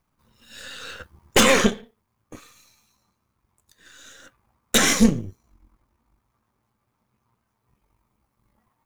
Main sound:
sneeze